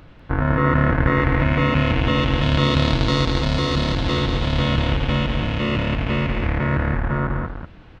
repetitive sound kinda spooky